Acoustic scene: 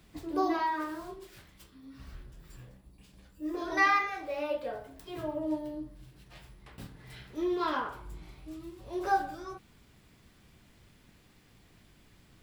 elevator